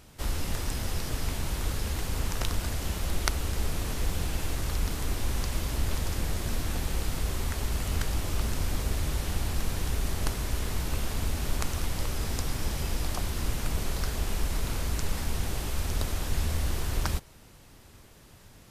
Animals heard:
Yellow-rumped Warbler